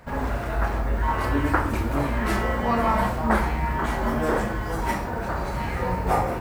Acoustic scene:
cafe